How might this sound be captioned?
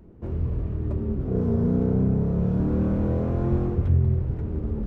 Sound of a Mustang GT500. Recorded on the Roland R4 PRO with Sennheiser MKH60.
stopping, car, fast, GT500, mustang, passing-by, starting, drive, engine, mkh60